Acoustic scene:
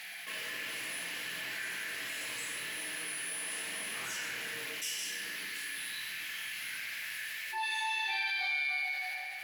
elevator